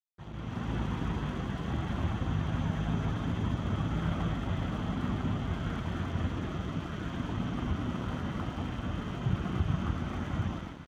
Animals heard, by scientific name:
Cicada barbara